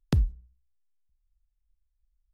made by mixing synthesized sounds and self-recorded samples, compressed and EQ'd. this one's pretty old, i've used it to make a lot of different kicks.